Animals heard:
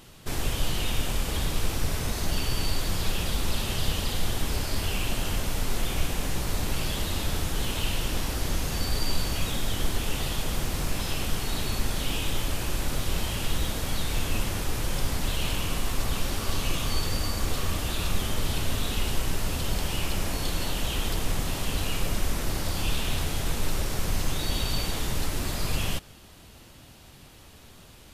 American Crow, Black-throated Green Warbler, Ovenbird, Red-eyed Vireo